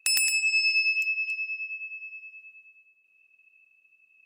A ghantee is a devotional instrument. Its chime is produced by shaking the stem attached to the bell.